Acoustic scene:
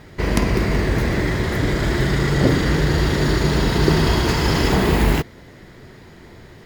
street